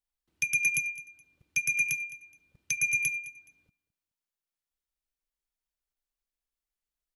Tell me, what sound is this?
A ding ding sound